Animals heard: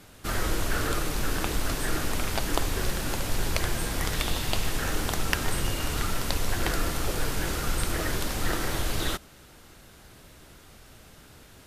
American Crow, Ovenbird, Red-winged Blackbird